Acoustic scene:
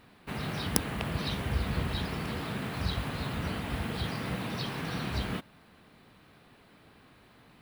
park